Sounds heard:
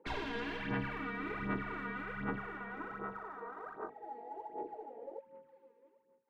percussion, musical instrument, music